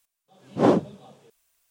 dhunhero bigwoosh1
This was pretty hard to do and didn't give the result I expected.
I didn't blow into the microphone, and rather, I just "fanned" the microphone several times for Audacity to recognize the "wooshing" sound. It kinda hurt my hands a bit too.